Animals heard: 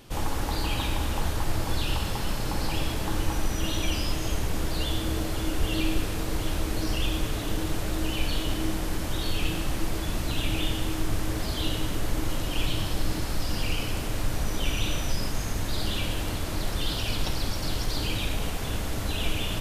Black-throated Green Warbler, Ovenbird, Pine Warbler, Red-eyed Vireo, Yellow-bellied Sapsucker